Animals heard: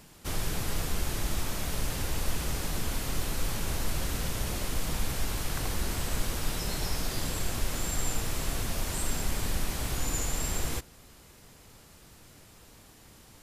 Cedar Waxwing, Yellow-rumped Warbler